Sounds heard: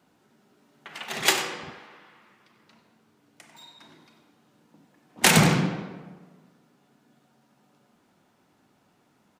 slam, door, domestic sounds and home sounds